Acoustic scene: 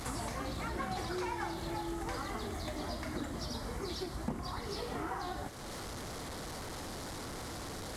park